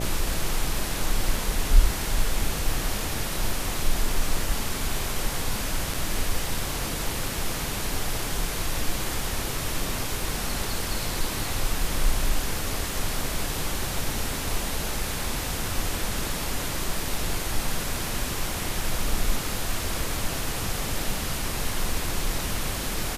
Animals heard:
Yellow-rumped Warbler